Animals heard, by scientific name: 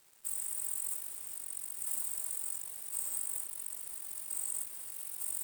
Tettigonia viridissima